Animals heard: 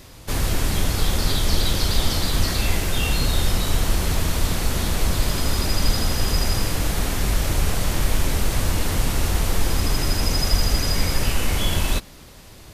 Dark-eyed Junco, Ovenbird, Swainson's Thrush